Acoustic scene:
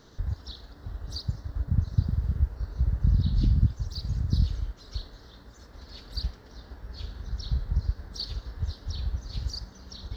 park